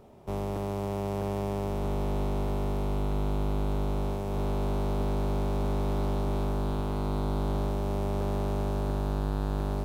Recordings made with my Zoom H2 and a Maplin Telephone Coil Pick-Up around 2008-2009. Some recorded at home and some at Stansted Airport.
buzz, pickup, coil, field-recording, magnetic, telephone, electro, bleep